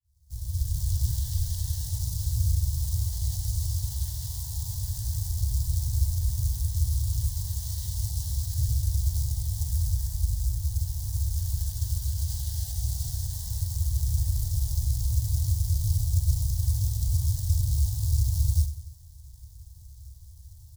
Up-close recording of a highway in Ventura, California.